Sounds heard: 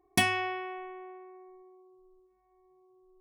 acoustic guitar, guitar, plucked string instrument, musical instrument, music